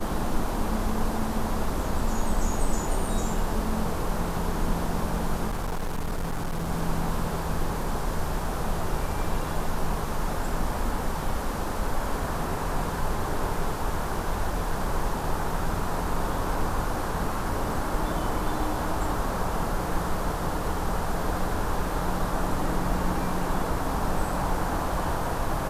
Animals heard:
Blackburnian Warbler, Hermit Thrush